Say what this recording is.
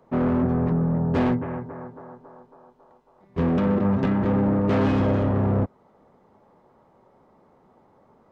Bad Man
Grim solo with heavy overdrive and delay effect. Melancholic and atmospheric. Key E minor.
Made by Valenitn Sosnitskiy.
astmosperic, electric, experimental, guitar, instrumental, melancholic, melodical, music, psychedelic, rock